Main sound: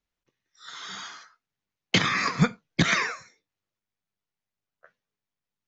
cough